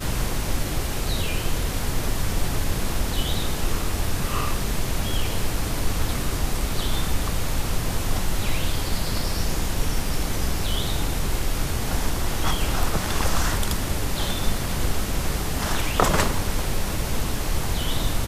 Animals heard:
Black-throated Blue Warbler, Blue-headed Vireo, Brown Creeper